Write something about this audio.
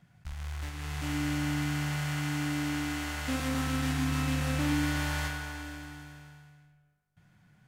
Me direct rendering dramatic stabs and swells with the Neumixturtrautonium plugin for use in as scene transitions, video game elements or sample loops.